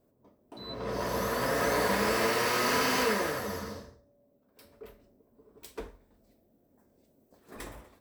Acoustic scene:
kitchen